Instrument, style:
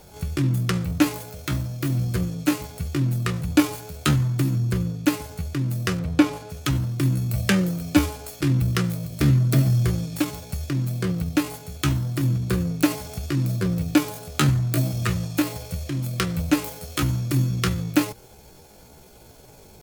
drum kit, latin